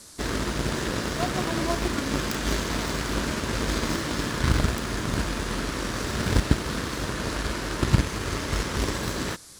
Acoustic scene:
street